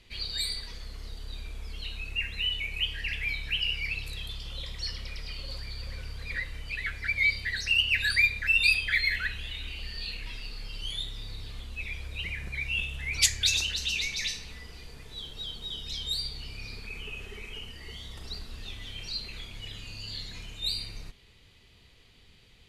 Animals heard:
Hawaii Creeper, Iiwi, Red-billed Leiothrix